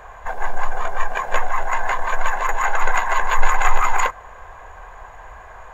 Spinning a 3 inch diameter x 1/8 inch thick aluminum disc on a linoleum table. Recorded in mono with an Edirol R44 recorder and a Shure SM81 microphone.